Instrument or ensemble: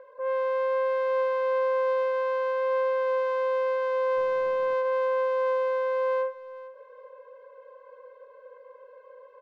trumpet in c